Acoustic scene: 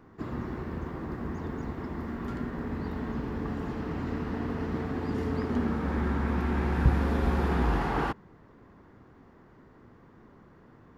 residential area